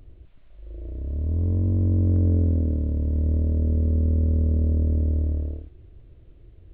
SM58 MOUTH BASS 2
Nice Tone Testing My New Mic.